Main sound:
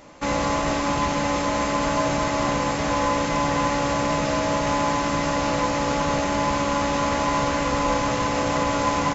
fan